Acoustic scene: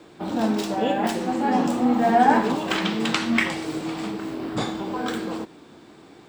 crowded indoor